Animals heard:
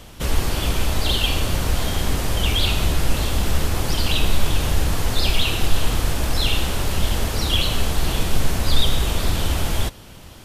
Red-eyed Vireo